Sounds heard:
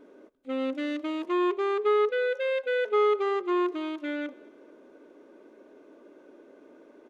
wind instrument and woodwind instrument, musical instrument, music